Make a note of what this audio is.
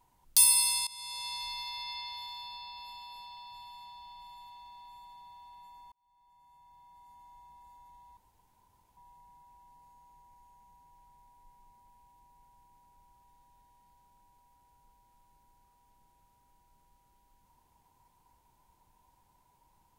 Punch to music triangle.
Recorder: Tascam DR-40.
External mics.
Date: 2014-10-26.
triangle, punch, musical